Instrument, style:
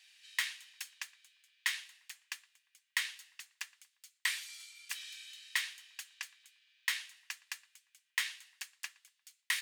drum kit, rock